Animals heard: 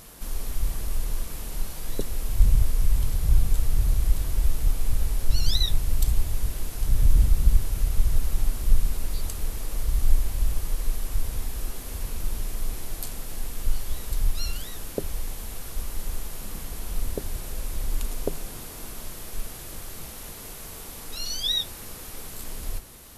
Hawaii Amakihi